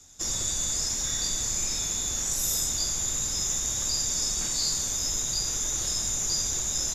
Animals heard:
Solitary Black Cacique